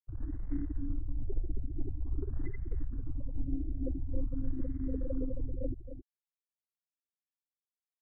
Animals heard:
Black-throated Green Warbler, Eastern Wood pewee, Hermit Thrush, Red-eyed Vireo